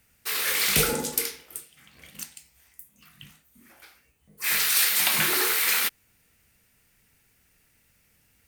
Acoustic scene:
restroom